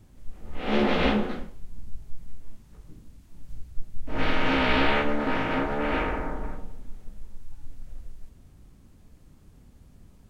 drilling neighbour
a drilling neighbor in a modern apartment building.
EM172->Battery Box-> PCM M10.
city, next-door, drill, noises, renovation, drilling, annoyance, annoying, renovating, room, neighbour, apartment, concrete, indoors, noise